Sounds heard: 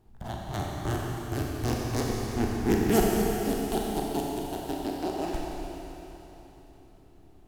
squeak